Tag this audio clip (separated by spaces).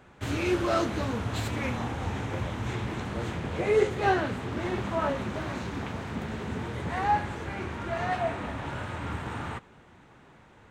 atmospheric binaural cars city field-recording street-noise street-recording